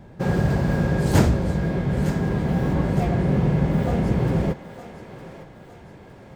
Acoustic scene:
subway